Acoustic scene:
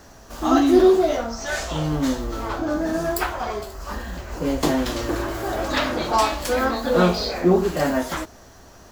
crowded indoor